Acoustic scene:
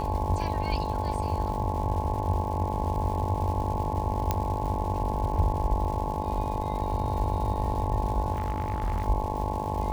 car